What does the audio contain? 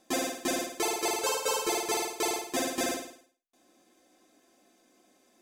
An 8-bit winning jingle sound to be used in old school games. Useful for when finishing levels, big power ups and completing achievements.